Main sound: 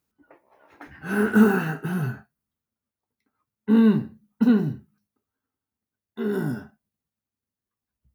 throat clearing